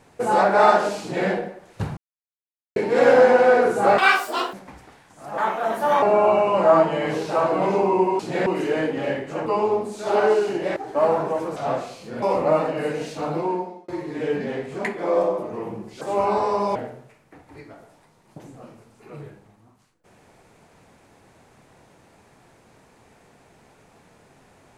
22.03.2016: around 1.00 p.m. at the Oskar Kolberg Institute in Poznań (Poland). The jubelee of 90 birthday of professor Bogusław Linette (musicologist and ethnographer). Paricipants of the event are singing two traditional Polish songs - "Sto lat" and "Niech mu gwiazdka pomyślności". "Sto lat" (One Hundred Years) is a traditional Polish song that is sung to express good wishes, good health and long life to a person. It is also a common way of wishing someone a happy birthday in Polish. The song's author and exact origin are unattributed. The song is sung both at informal gatherings (such as birthdays or name days) or at formal events, such as weddings. Frequently, the song "Niech im gwiazdka pomyślności" will be sung afterwards, excluding kids' parties, as the song makes reference to alcohol consumption. The song serves the equivalent function of "Happy Birthday To You" or "For He's a Jolly Good Fellow".
lYRICS:
Sto lat, sto lat,
Niech żyje, żyje nam.
Sto lat, sto lat,